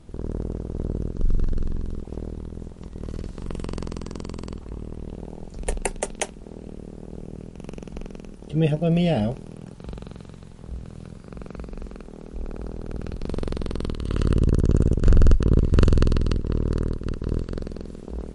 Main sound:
cat meow